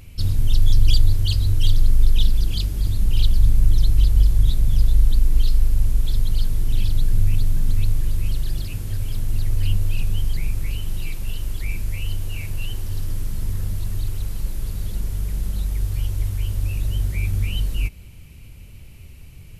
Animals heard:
House Finch, Red-billed Leiothrix